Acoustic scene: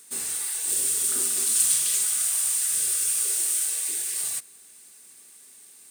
restroom